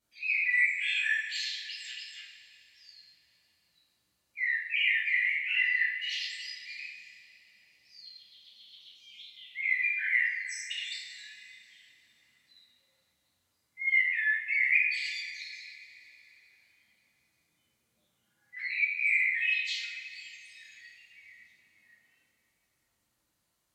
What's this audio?
A stereo field-recording of a Blackbird ( Turdus merula ). Rode NT-4 > FEL battery pre-amp > Zoom H2 line in.